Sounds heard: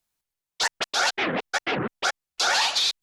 scratching (performance technique), musical instrument, music